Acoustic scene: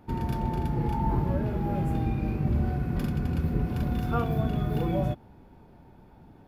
subway